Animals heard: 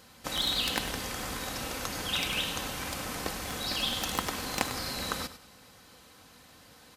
Black-throated Blue Warbler, Red-eyed Vireo